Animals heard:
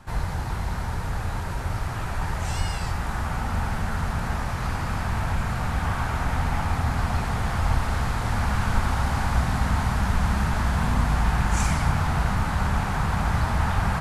Gray Catbird